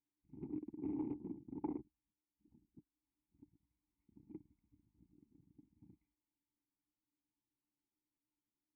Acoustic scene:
residential area